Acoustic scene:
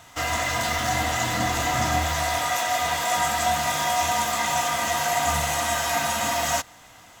restroom